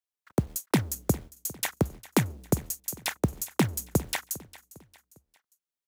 Wheaky 1 - 84BPM
A wheaky drum loop perfect for modern zouk music. Made with FL Studio (84 BPM).
beat, zouk, loop, drum